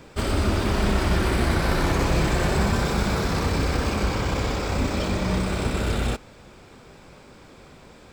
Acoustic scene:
street